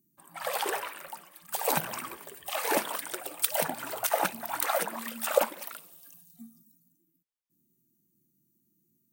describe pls
Carlos R - Swimming in the Pool
Person swimming in a pool.
Swimming, pool